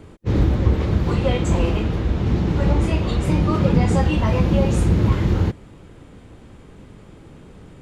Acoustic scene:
subway